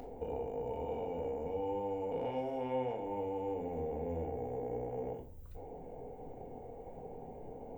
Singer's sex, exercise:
male, arpeggios